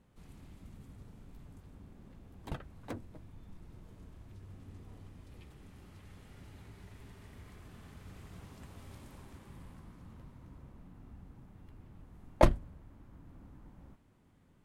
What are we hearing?
Exterior Prius door opens and close with amb car bys
Toyota Prius C door opens and closes with various car bys, medium to far perspective.